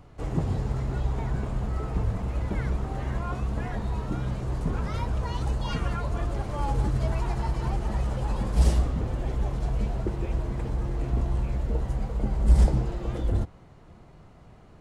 I'm at the corner of 5th and Kansas not far from KAIR 93.7FM studios. This sound starts with the band from Part1 departing and a truck passing. Children talk and yell and a man yells something. Another band approaches. A woman seems to tell someone to say cheese in the distance. The file ends when the band gets a bit too loud for my microphone. Recorded with Goldwave with an Asus laptop in my backpack and a Microsoft Lifecam3000 poking out of it facing behind me clothes-pinned to one of the handles of the pack. Unfortunately Microsoft no longer supports their Lifecam apps so it's not possible to turn down the internal mic gain.